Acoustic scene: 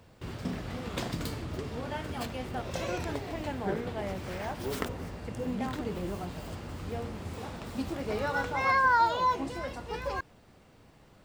subway station